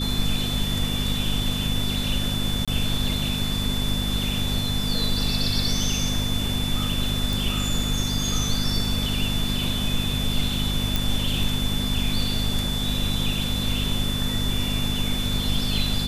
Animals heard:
American Crow, Black-throated Blue Warbler, Brown Creeper, Eastern Wood pewee, Red-eyed Vireo, Wood Thrush